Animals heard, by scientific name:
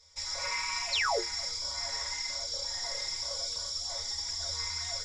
Boana albopunctata, Boana lundii, Dendropsophus cruzi, Physalaemus cuvieri